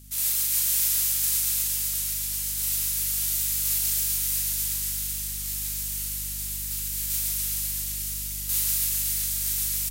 This sample is part of the "Space Drone 3" sample pack. 1minute of pure ambient space drone. Shaker like noises.
ambient, drone, reaktor, soundscape, space